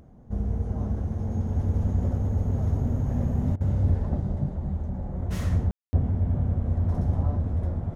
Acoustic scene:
bus